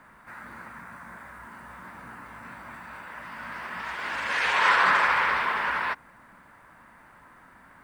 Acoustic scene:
street